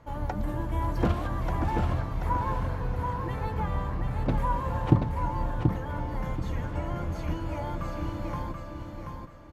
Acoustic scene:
car